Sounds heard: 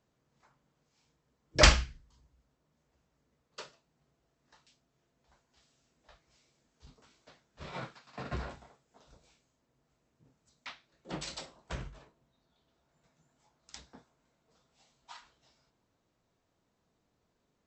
door open close, footsteps, light switch, window open close